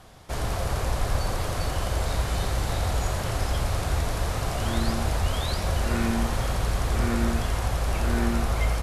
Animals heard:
Northern Cardinal, Song Sparrow